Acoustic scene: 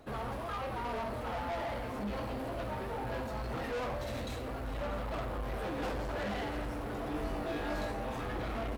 cafe